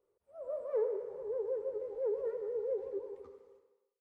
Classic Ghost Sound
Cartoon, Ghost, Halloween, Oldschool, Spooky